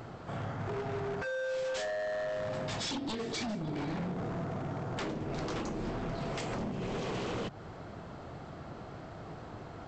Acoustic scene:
elevator